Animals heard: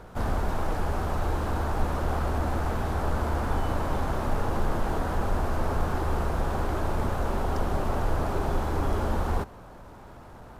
Hermit Thrush